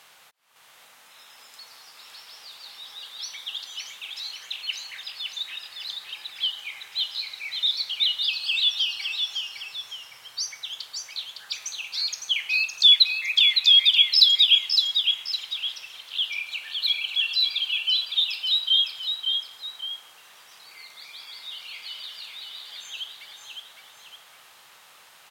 Suburban Forest Birds
The sound of birds singing in springtime in a suburban forest. It was recorded with the internal microphones of Sony PCM-D100 and then filtered to remove low-frequency rumble.
ambience, field-recording, birdsong, nature, spring, suburban, ambiance, birds, bird, forest